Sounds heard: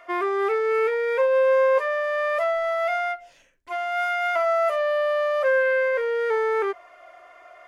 wind instrument and woodwind instrument, musical instrument, music